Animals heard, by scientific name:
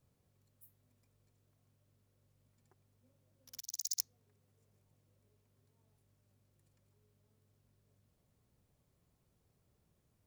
Albarracinia zapaterii